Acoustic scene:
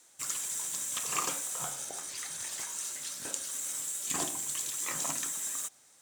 restroom